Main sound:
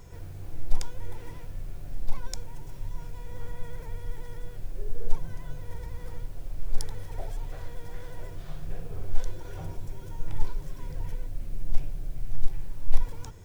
mosquito